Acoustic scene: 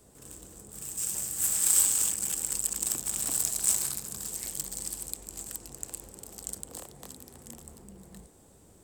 elevator